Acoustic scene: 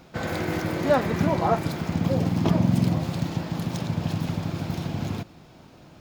street